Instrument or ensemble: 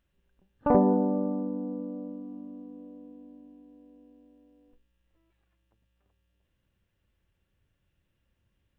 electric guitar